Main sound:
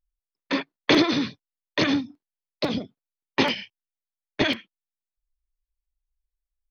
throat clearing